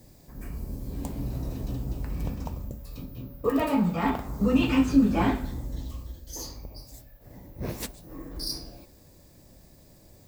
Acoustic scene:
elevator